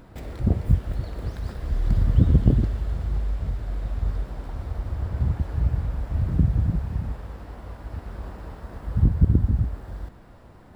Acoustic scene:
residential area